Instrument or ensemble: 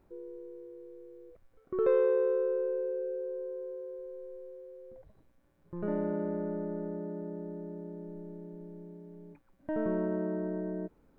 electric guitar